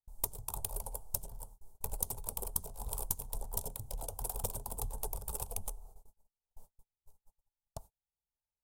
My typing on a keyboard. The TASCAM DR-05 is lying on the table in front of the SPACE BAR.